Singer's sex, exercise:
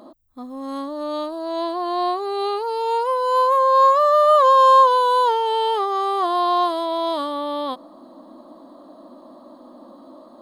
female, scales